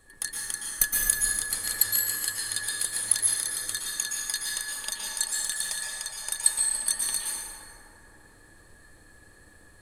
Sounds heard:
liquid